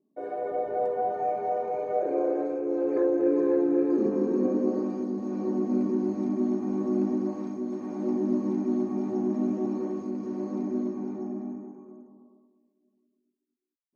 Something that an alien might listen to.